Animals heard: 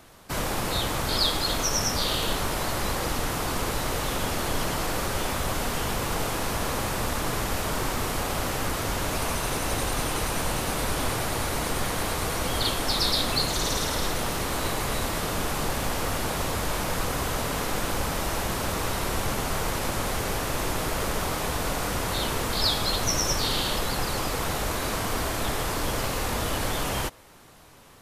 Fox Sparrow, MacGillivray's Warbler